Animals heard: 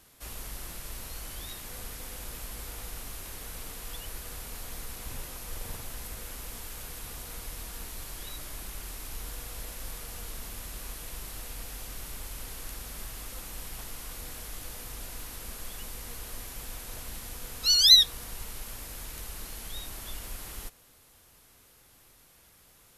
Hawaii Amakihi